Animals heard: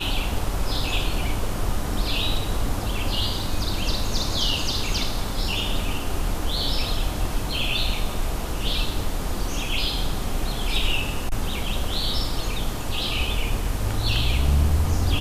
Black-capped Chickadee, Ovenbird, Red-eyed Vireo